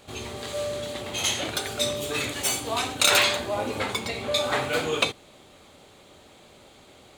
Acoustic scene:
restaurant